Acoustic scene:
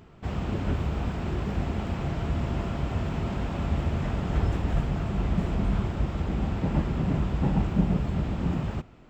subway